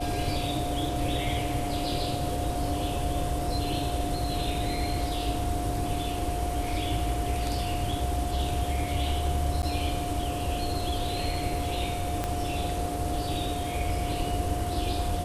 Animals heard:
Eastern Wood-Pewee, Red-eyed Vireo